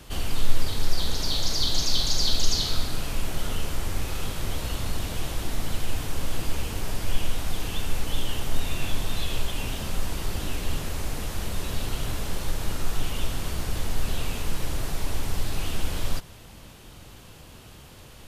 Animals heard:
American Robin, Blue Jay, Ovenbird, Red-eyed Vireo